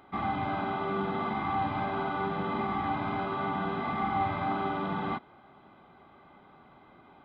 This is a drone created in Ableton Live.
I processed this file:
using Live's built in Ressonator effect (tuned to C#) followed by an SIR (And Impulse Response) effect, followed by Live's Cabinet emulator.
harsh, Ableton-Live, Ambient, atmosphere, drone